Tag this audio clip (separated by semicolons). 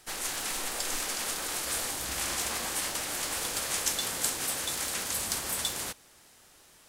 lightning; hail; rain; storm; ice; thunderstorm; thunder